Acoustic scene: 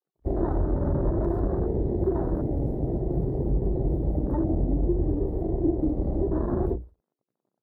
residential area